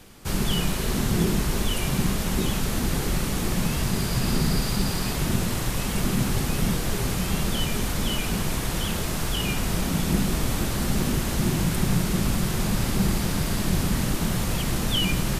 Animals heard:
American Robin, Dark-eyed Junco, Red-breasted Nuthatch